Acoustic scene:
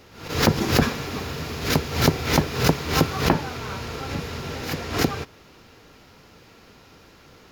kitchen